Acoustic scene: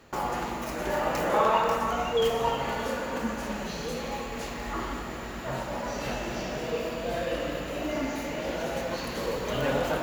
subway station